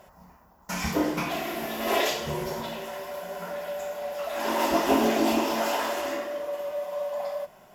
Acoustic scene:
restroom